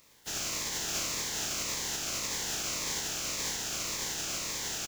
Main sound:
fan